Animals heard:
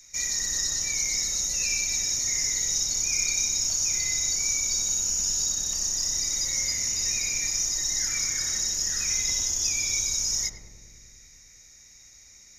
Buff-throated Woodcreeper, Goeldi's Antbird, Gray-fronted Dove, Hauxwell's Thrush, Plumbeous Antbird, Rufous-fronted Antthrush